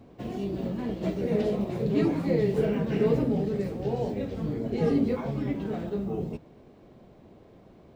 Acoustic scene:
crowded indoor